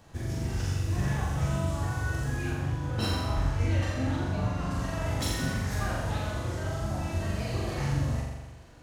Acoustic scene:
restaurant